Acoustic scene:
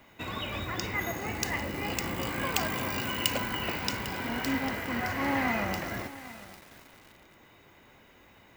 park